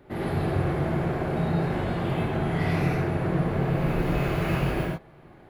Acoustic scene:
elevator